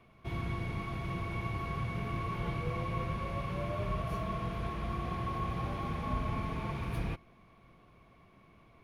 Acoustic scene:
subway